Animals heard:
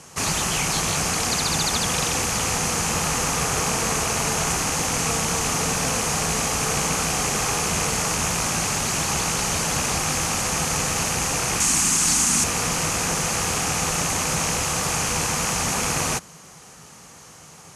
Eurasian Skylark, Hawaii Amakihi, Warbling White-eye